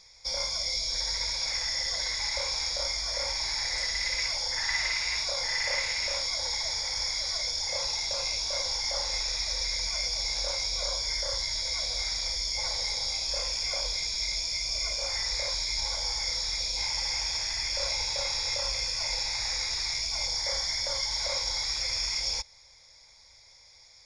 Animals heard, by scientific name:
Boana albopunctata, Boana lundii, Physalaemus cuvieri